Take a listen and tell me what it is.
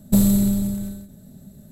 STAB 020 mastered 16 bit from pack 02
An electronic sound with a one second decay time, usefull as percussion
sound for a synthetic drum kit. Created with Metaphysical Function from
Native
Instruments. Further edited using Cubase SX and mastered using Wavelab.
electronic, percussion